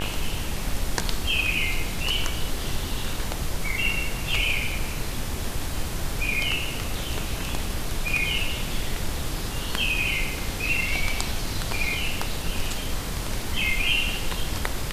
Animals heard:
American Robin, Red-eyed Vireo